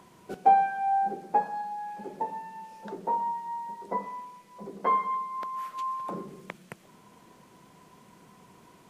Piano sounds - individual keys as named